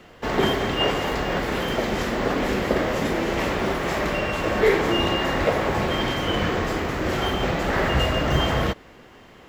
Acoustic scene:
subway station